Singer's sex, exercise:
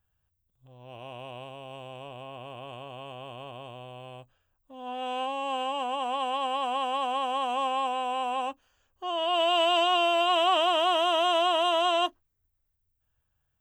male, long tones